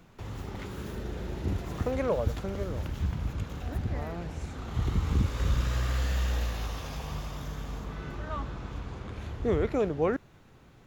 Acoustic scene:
street